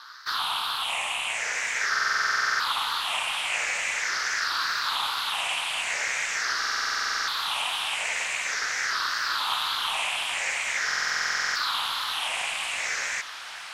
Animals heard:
Black-throated Green Warbler